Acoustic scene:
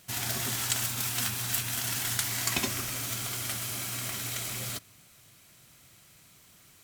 kitchen